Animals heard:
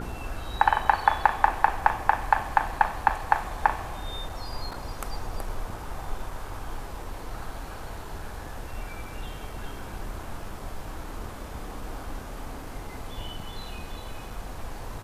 Hermit Thrush, Yellow-bellied Sapsucker